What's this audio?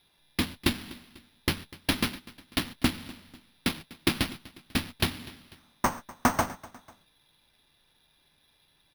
snare line done with a mam adx-1. played by a midisequence by a mam sq-16.